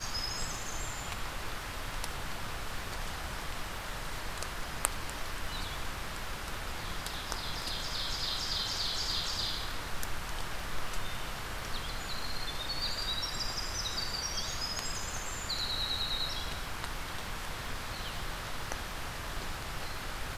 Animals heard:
Blue-headed Vireo, Ovenbird, Winter Wren